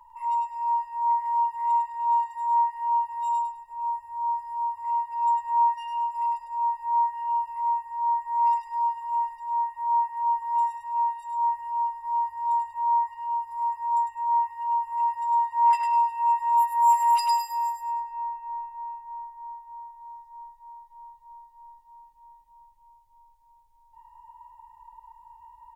bowl rim plays 2
Mixed pitch / semi pitched Tibetan bowl percussion strikes,and rim plays
Tibetan-Instruments, Bowls, Tibetan, healing